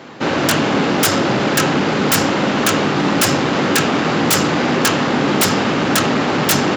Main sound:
valve